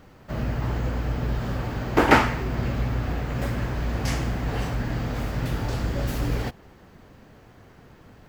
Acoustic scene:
cafe